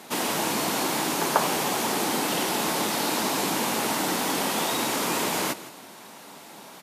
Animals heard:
Eastern Wood pewee, White-breasted Nuthatch